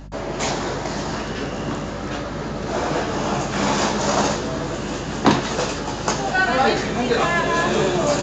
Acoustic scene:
residential area